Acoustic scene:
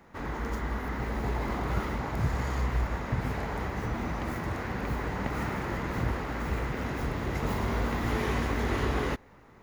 street